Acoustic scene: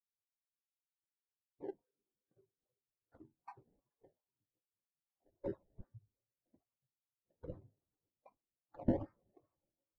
kitchen